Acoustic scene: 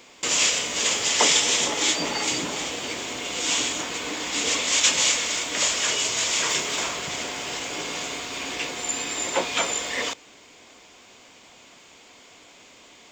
subway